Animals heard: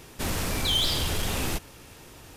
Blue-headed Vireo